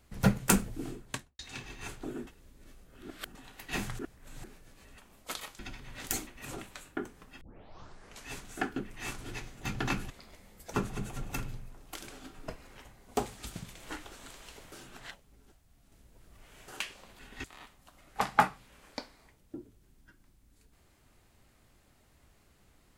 Wood Carving Off Mic
A stereo field recording of woodcarving, where the carver chops out a piece of Ash (Fraxinus excelsior) with a gouge and mallet to begin with and then finishes by hand.Captured in a stone walled, slate roof workshop with the mic(s) about 3m from work.The metallic sound heard during chopping is the vise handle rattling. Recording chain- Rode NT4>Fel Battery Preamp>Zoom H2 line in.
bench, carving, gouge, mallet, stereo, tapping, tools, wood, woodcarving, workbench, workshop, xy